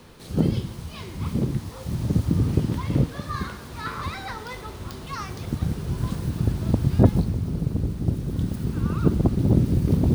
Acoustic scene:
residential area